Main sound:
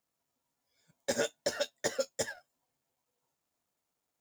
cough